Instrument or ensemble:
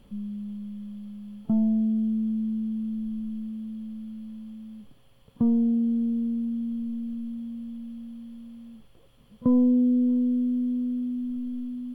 electric guitar